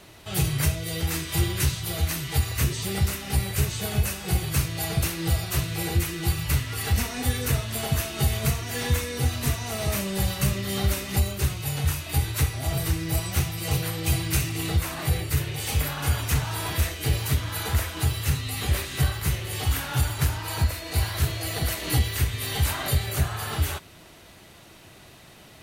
kirtan song 08.09.2018 19.13
this recording was made in moscow at one of the Krishna services, on the day when Chaitanya Chandra Charan Das one of the teachers came